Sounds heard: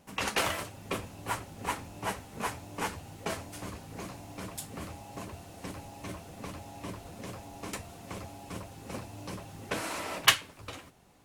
printer, mechanisms